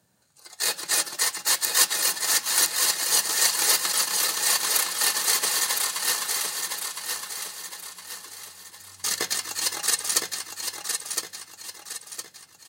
Carrot on grater
me grating a carrot on a wooden cutting board with a metallic cheese grater.
Samsung galaxy microphone.